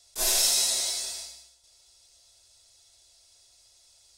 Crash cymbal with echo effects.
drum, cymbal, sample, percussion, free, crash